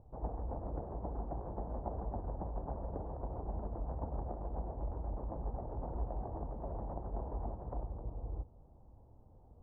Shaking Tree Branch
field-recording, nature, winter